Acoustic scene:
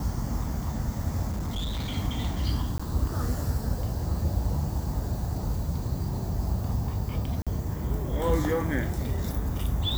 park